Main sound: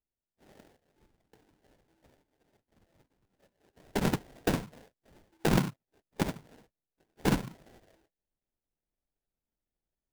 cough